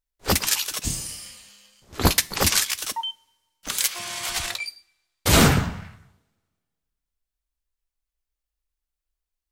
Scifi Weapon 2
army, weapon, reload, military